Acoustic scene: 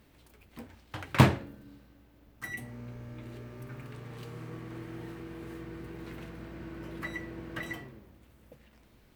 kitchen